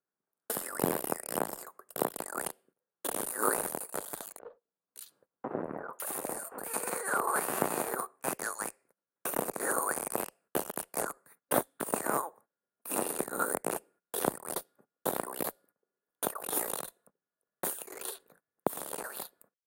Some kind of animal noise made with my mouth. Recorded with iPhone 4.